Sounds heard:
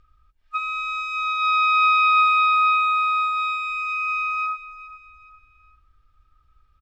wind instrument and woodwind instrument, musical instrument, music